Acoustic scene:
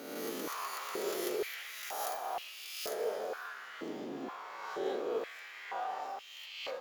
cafe